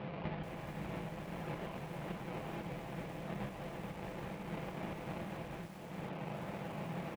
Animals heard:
Eastern Wood pewee, Red-eyed Vireo, Winter Wren